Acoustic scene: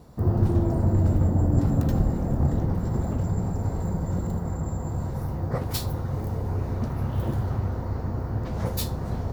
bus